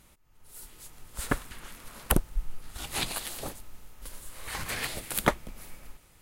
Paper Sketchbook Page Flips 1
Flipping through the pages of a heavy stock paper sketchbook.